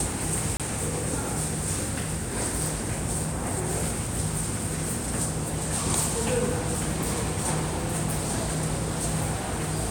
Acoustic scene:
subway station